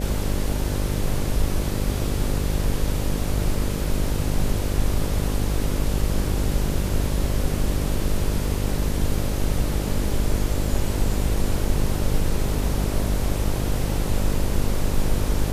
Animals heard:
Blackburnian Warbler